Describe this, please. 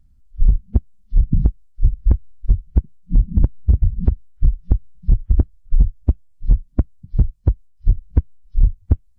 Irregular fast heartbeat
recorded with a commercially available fetal heartbeat monitor, placed on a young female adult who has heart palpitation issues after rigorous exercise.
monitor, irregular, heart